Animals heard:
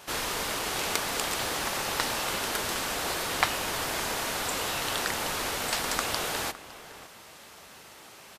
Red-eyed Vireo